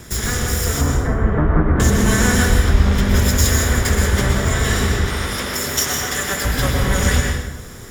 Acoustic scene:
car